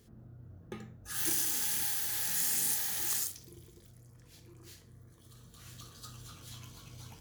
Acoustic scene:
restroom